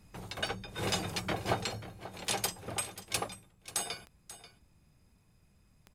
Metal handling bars in container 1
Metal handling bars in container
bars, container, handling, Metal